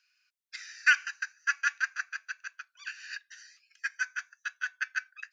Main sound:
laughter